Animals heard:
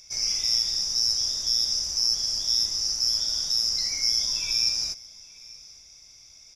Hauxwell's Thrush, Screaming Piha, unidentified bird